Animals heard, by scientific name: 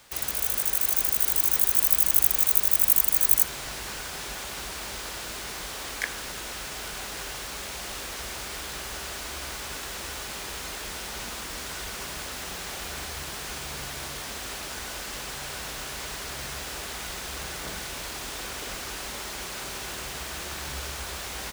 Bicolorana bicolor